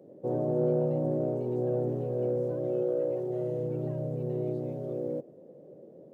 Fading piano chord without initial attack, bell like sound, rich chord
bell, piano, fading, chord, drone